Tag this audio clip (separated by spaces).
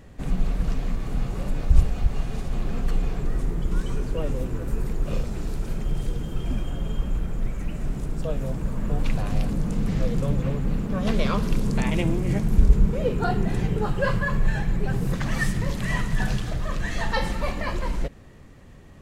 machines street temples thailand